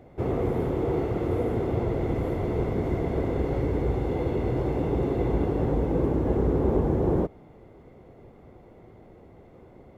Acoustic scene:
subway